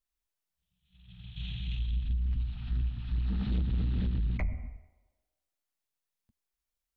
cinematic, processed, low, gesture, gran, pvoc, time-stretched, maxmsp, ableton-live, soundhack
cinematic, gesture, gran, low, soundhack